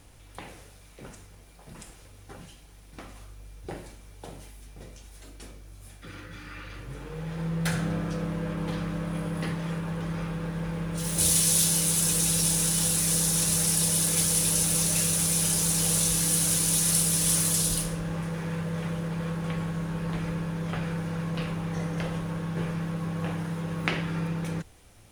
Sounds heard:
footsteps, microwave, running water